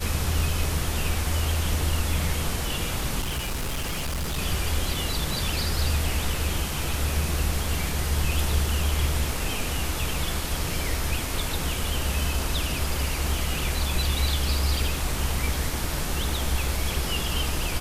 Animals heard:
American Robin, Dark-eyed Junco, Yellow-rumped Warbler